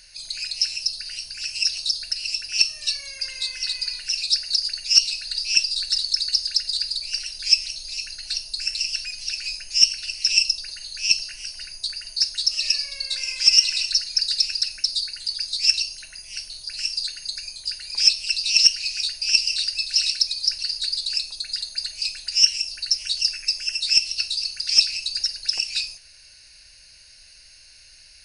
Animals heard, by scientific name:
Dendropsophus minutus, Dendropsophus nanus, Leptodactylus podicipinus, Physalaemus albonotatus